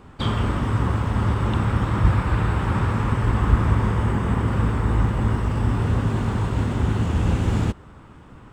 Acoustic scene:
residential area